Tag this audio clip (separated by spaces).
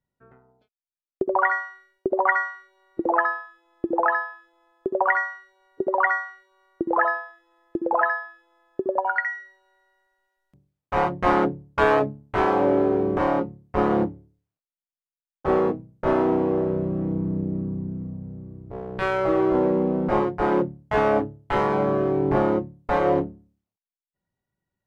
Demo Synth Reaktor CoopSyn